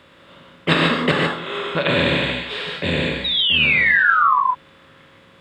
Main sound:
throat clearing